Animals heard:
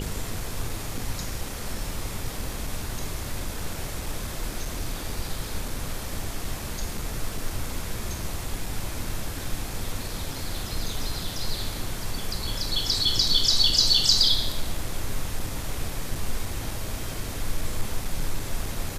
Blackburnian Warbler, Ovenbird